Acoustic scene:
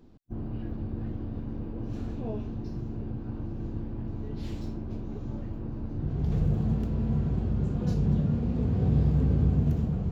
bus